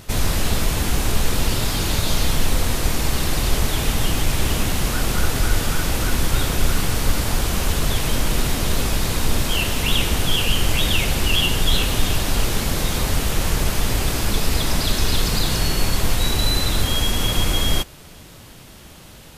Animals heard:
American Crow, Ovenbird, Scarlet Tanager, White-throated Sparrow